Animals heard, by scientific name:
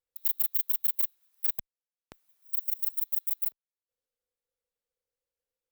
Sepiana sepium